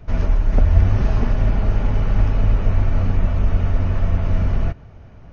OPEN TRUCK DOOR & START
(Update-June 15th, 2022. The truck is still running strong). :-) This is my Ford Ranger with a 170 V-6. I enter, shut the door, put in key, click seat belt, put tranny in neutral, pump gas, start and warm it up a bit. Thanks. :^)
belt, door, ignition, Opening, seat, truck